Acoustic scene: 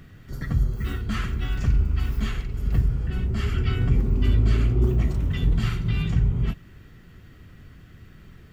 car